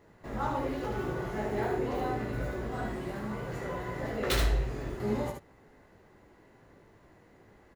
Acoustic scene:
cafe